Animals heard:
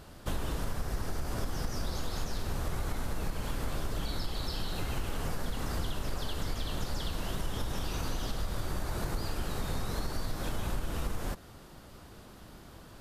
Chestnut-sided Warbler, Eastern Wood pewee, Mourning Warbler, Ovenbird, Red-eyed Vireo, Scarlet Tanager